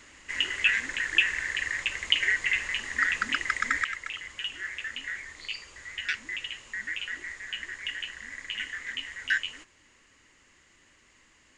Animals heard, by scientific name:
Boana bischoffi, Dendropsophus minutus, Leptodactylus latrans, Sphaenorhynchus surdus